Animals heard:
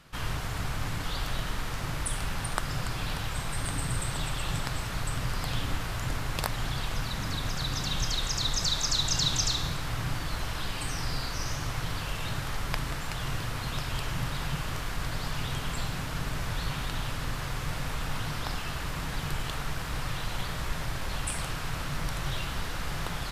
Black-throated Blue Warbler, Ovenbird, Red-eyed Vireo, Unknown